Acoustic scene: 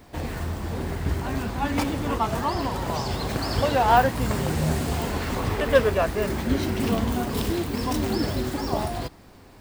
residential area